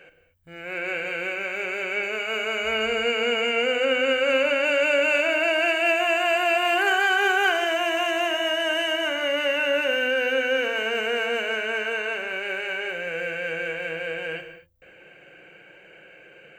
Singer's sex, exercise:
male, scales